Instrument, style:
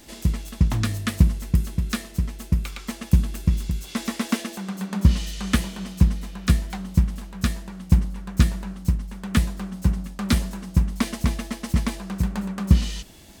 drum kit, rock